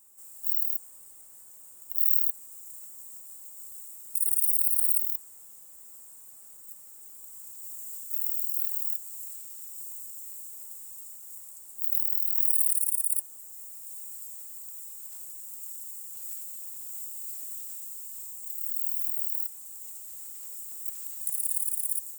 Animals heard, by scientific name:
Saga hellenica